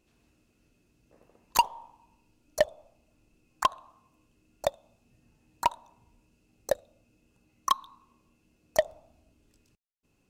Me making a tick tock noise with my tongue.